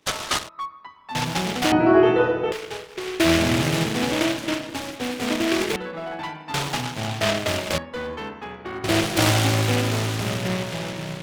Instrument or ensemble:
solo piano